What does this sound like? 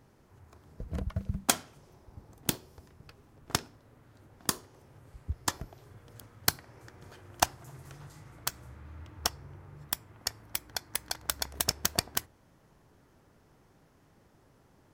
We will use this sounds to create a sound postcard.
spain, sonicsnaps, sonsdebarcelona, doctor-puigvert, barcelona